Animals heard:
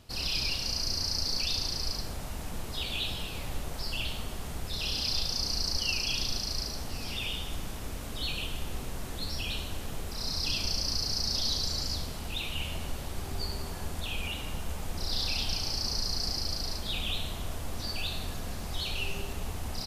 Chimney Swift, Chipping Sparrow, Red-eyed Vireo